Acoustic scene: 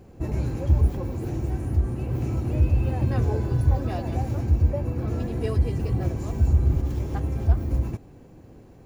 car